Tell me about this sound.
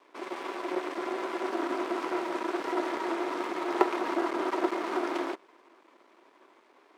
Water running out of the water tap.